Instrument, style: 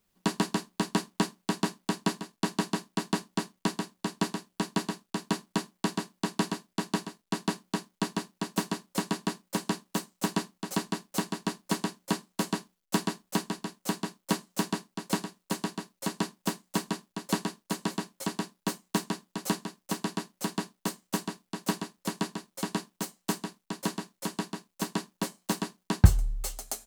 drum kit, afrocuban